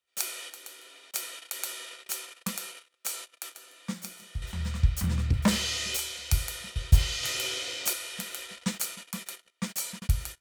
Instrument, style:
drum kit, jazz